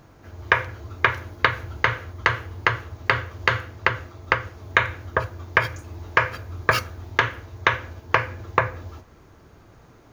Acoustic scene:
kitchen